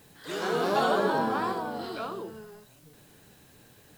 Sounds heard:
crowd, gasp, human group actions, breathing, respiratory sounds